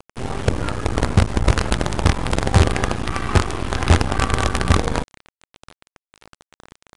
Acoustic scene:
cafe